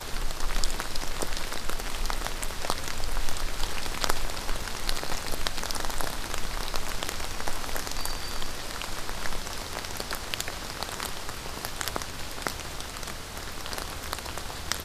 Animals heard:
Black-throated Green Warbler